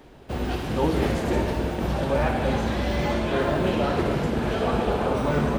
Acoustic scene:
crowded indoor